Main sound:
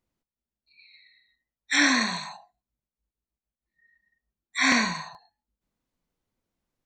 sigh